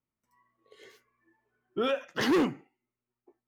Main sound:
sneeze